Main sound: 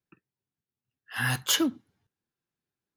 sneeze